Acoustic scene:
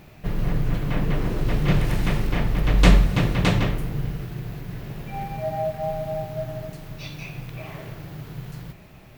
elevator